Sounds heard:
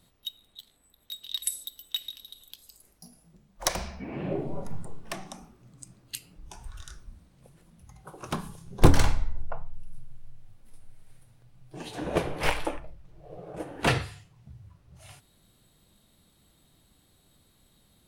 door open close, keychain, wardrobe drawer open close